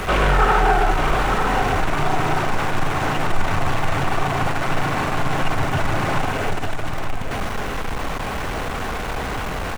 I recorded myself starting up my old 2001 Mustang that we rarely drive. Something I did every day and never thought about. I bought this car while still living in my old Church Hill neighborhood. I can still see it park out front of that old house....